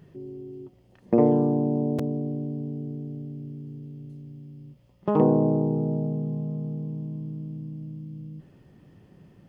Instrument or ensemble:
electric guitar